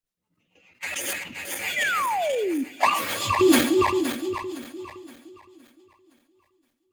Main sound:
sneeze